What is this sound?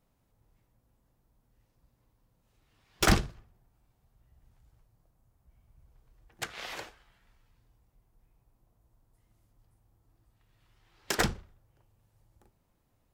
Modern Front Door Inside and Outside DonFX
Modern Front Door open and closed, from inside ad outside perspectives.